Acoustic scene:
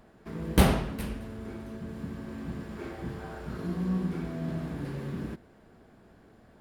cafe